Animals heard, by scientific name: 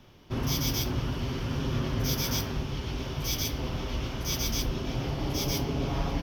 Pterophylla camellifolia